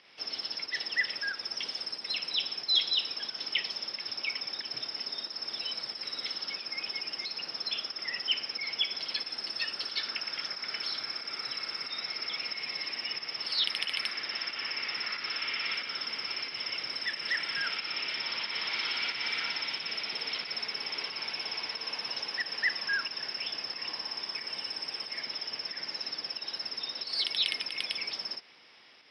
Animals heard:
Red-chested Cuckoo, White Helmetshrike